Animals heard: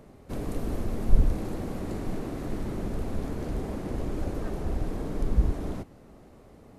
Canada Goose